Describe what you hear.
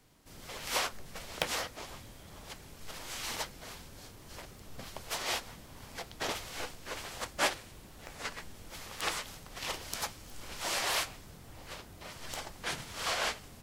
carpet 02b socks shuffle doormat
Shuffling on carpet: socks. Recorded with a ZOOM H2 in a basement of a house, normalized with Audacity.
footsteps, steps, footstep